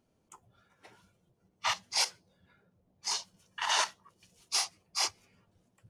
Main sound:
sniff